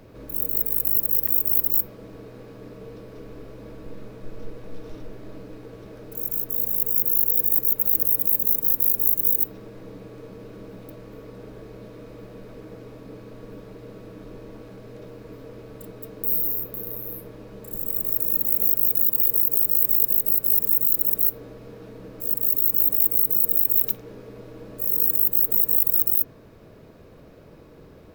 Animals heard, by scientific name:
Bicolorana bicolor